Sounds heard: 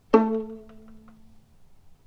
bowed string instrument, musical instrument, music